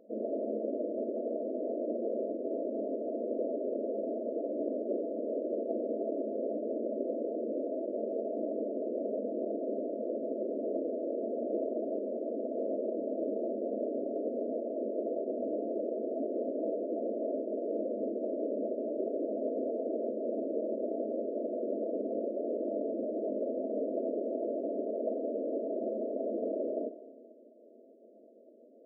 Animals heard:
Cabanis's Wren